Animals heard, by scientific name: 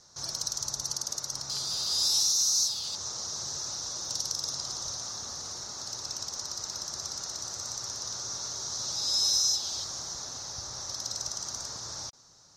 Magicicada cassini